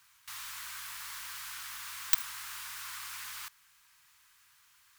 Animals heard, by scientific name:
Poecilimon jonicus